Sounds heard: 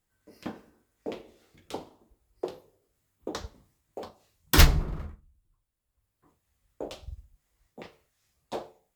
door open close, footsteps